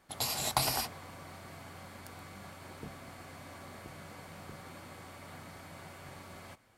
Mono recording of a person writing on paper in a room. Recorded with a Rode NT1 condenser large diaphragm microphone from a 5cm distance. University West 2009 in Sweden.
classroom, students, university, west, writing